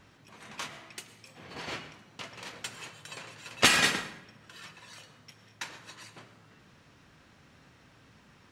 Dig in a pile of metal pieces
industry, field-recording, factory, machinery, metal-movement